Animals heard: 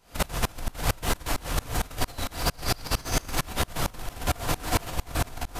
Black-throated Blue Warbler, Red-eyed Vireo